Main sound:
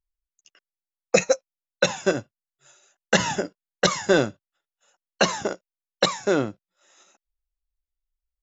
cough